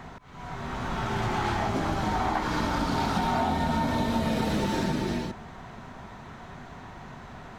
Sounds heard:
train, rail transport, vehicle